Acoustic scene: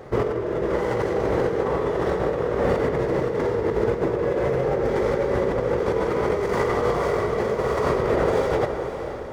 restaurant